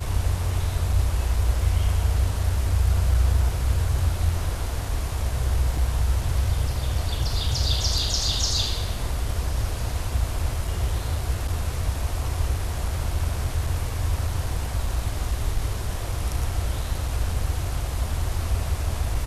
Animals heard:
Ovenbird